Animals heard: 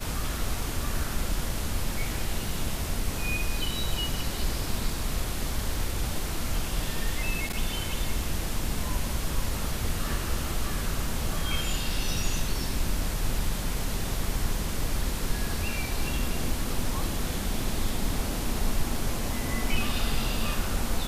American Crow, Brown Creeper, Common Yellowthroat, Hermit Thrush, Red-winged Blackbird